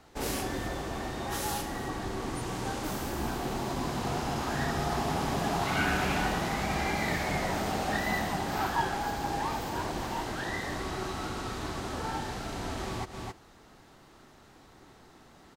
Ambiance in the streets of Copenhagen, near the Tivoli Park. You can hear people screaming at the attractions
ambiance, city, field-recording, streetnoise, summer